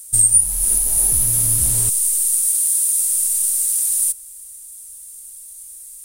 res out 09
In the pack increasing sequence number corresponds to increasing overall feedback gain.